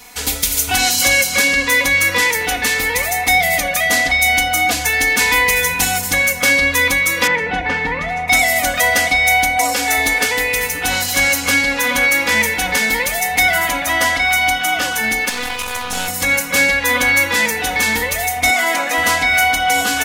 Exploration Song
A happy and adventurous ambient world song with exotic use of different instruments.
Hifi, suitable for professional projects.